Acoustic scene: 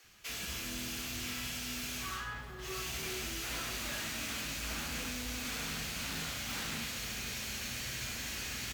cafe